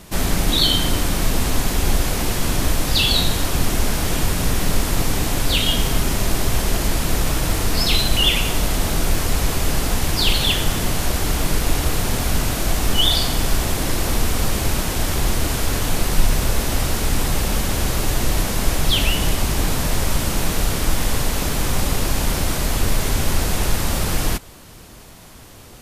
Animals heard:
Blue-headed Vireo